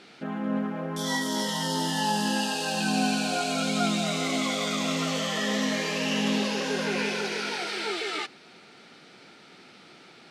string effect
Sampled impression of one of the sounds I made on my Roland D50.